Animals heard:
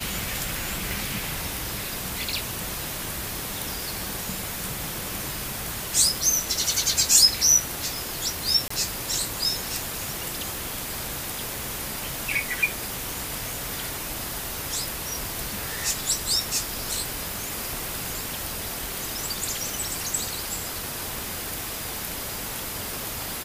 African Gray Flycatcher, Common Bulbul